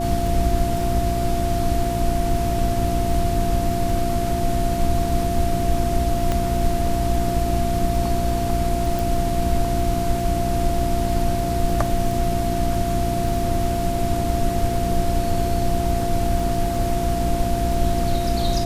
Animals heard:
Black-throated Green Warbler, Ovenbird